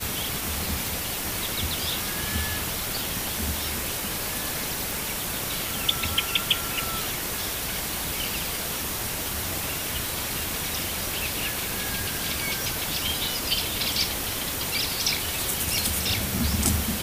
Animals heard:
African Thrush